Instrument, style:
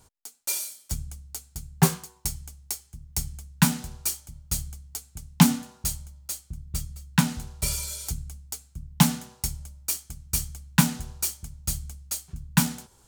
drum kit, hiphop